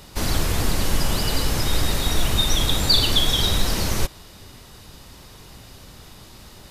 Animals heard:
Canada Warbler, Common Yellowthroat, Winter Wren